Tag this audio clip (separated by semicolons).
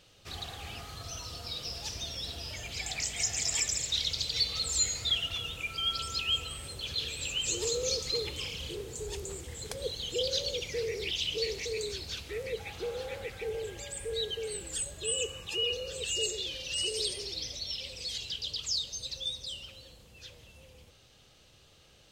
crows; field-recording; birdsong; pigeons; morning; farm; roosters; sunrise; woodpeaker; coutryside; birds; nature